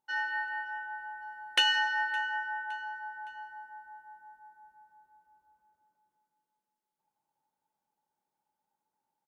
Three Bells,Ship Time
As early as the 15th Century a bell was used to sound the time on board a ship. The bell was rung every half hour of the 4 hour watch.Even numbers were in pairs, odd numbers in pairs and singles.
3-bells, maritime, ships-bell, seafaring, naval, ship, ding, nautical, sailing, bell, time